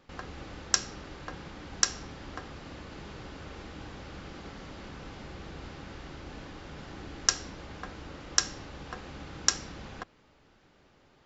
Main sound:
valve